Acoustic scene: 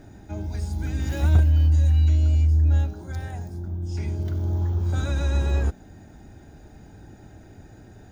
car